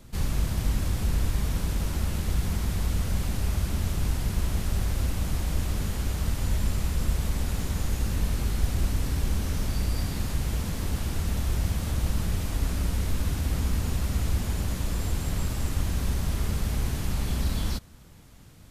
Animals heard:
Black-throated Green Warbler, Golden-crowned Kinglet, Ovenbird